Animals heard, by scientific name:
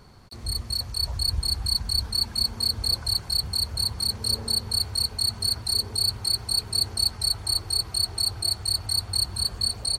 Gryllus campestris